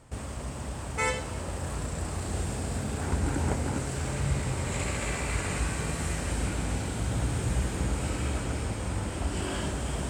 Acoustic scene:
street